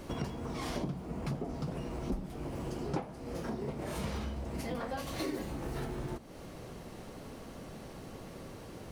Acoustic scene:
cafe